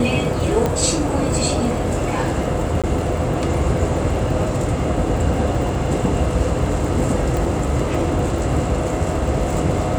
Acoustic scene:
subway